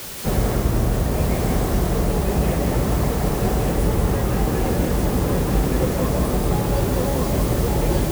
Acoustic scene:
subway